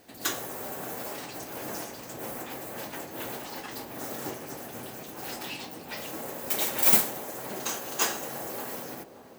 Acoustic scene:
kitchen